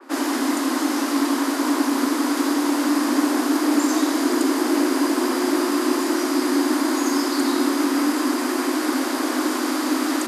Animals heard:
Black-capped Chickadee